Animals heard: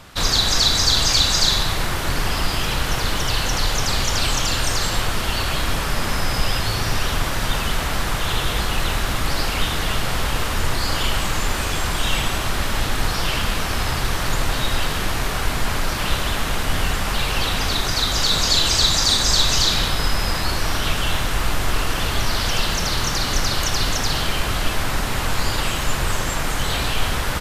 Black-throated Green Warbler, Blackburnian Warbler, Ovenbird, Red-eyed Vireo